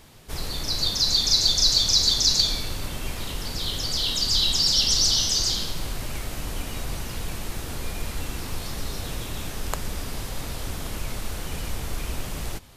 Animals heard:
Black-throated Blue Warbler, Hermit Thrush, Mourning Warbler, Ovenbird